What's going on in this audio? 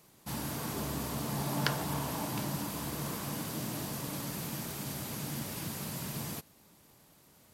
Lifepak 12 touched
Sound grab of a Lifepak 12 ECG Monitor / Defibrillator. Beeps and voice prompts. Borrowed while I was working on a defib tester. It does a bunch of other stuff like invasive BP and was having general printing issues but ... I don't remember what the record chain was.
ecg, ekg, defibrillator